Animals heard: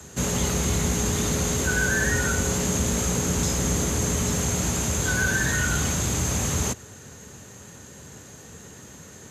Long-tailed Manakin